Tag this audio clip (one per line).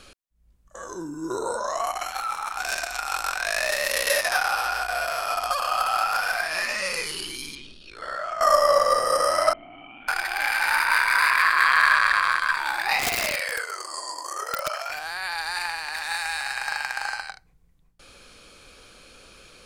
Cry
Strained